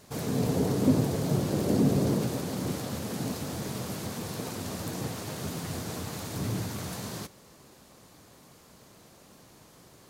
Some nice rain and thunder noises I just recorded.
The audio was recorded with a the t.bone "SC 600" with a cardiod polar pattern.
Enjoy!
Rain, thunder, noise, atmosphere, sample, ambience, ambient, free, car, field-recording